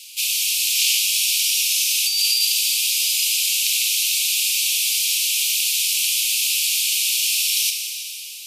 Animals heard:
Black-throated Green Warbler